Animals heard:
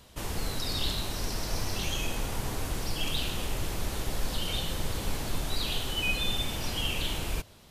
Black-throated Blue Warbler, Red-eyed Vireo, Wood Thrush